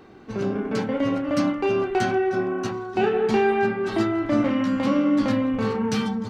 It`s simple swing melody, where i played on acoustic guitar and semi-holow electric guitar. Made like home performance, almost in live :)
tempo = 93bmp.
key\tonality = D.
Moderato_ ))
acoustic, archtop-guitar, electric-guitar, Experimental, guitar, home-performance, instrumental, jazz, music, performance, swing